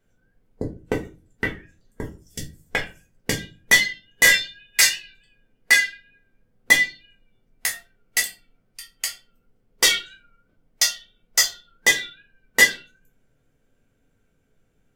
me hitting a metal compressed air can. it makes some nice pitch shifting reverberations when tapped. this was recorded at my desk
compressed, spray, warping, hit, impact, metallic, can, foley, metal